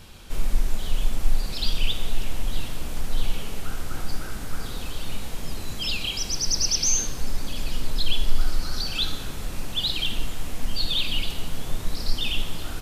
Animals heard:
American Crow, Black-throated Blue Warbler, Eastern Wood pewee, Red-eyed Vireo